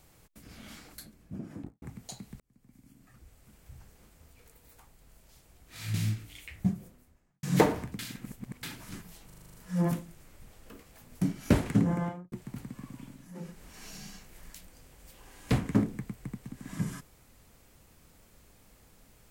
mesa golpe / hit table
knock, wood